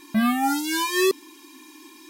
Basic Activate
It was created in Audacity, using a Chirp from from A2 to G3, then using Phaser, Echo and Tremolo effects to create the end result. Finally, it was Normalized to -8dB. Hope you enjoy!
game, activate, computer